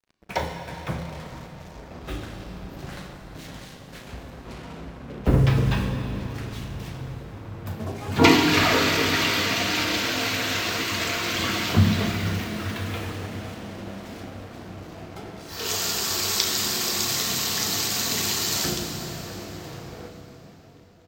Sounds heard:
door open close, footsteps, running water, toilet flushing